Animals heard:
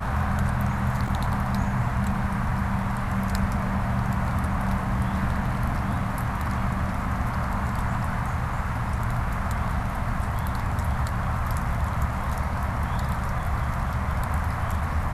Northern Cardinal